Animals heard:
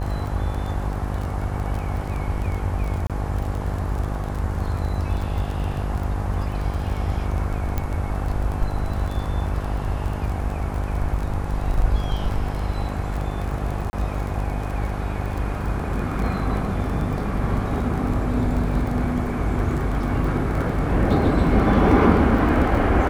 Black-capped Chickadee, Blue Jay, Red-winged Blackbird, Tufted Titmouse, White-breasted Nuthatch